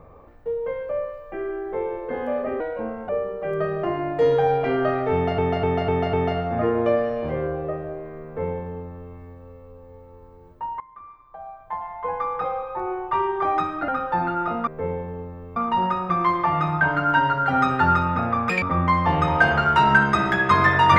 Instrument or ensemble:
solo piano